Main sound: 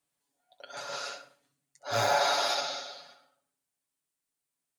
sigh